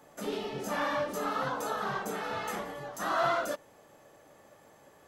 Public singing in China
This is a song sung by a group of (old) people in a park in Kunming, China. Recorded with Sony PCM-D50
china, community, song